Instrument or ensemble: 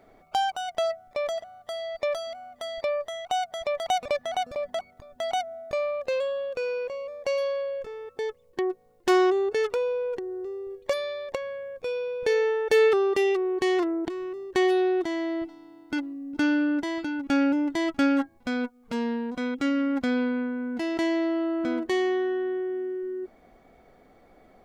acoustic guitar